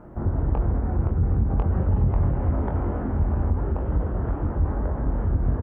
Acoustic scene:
residential area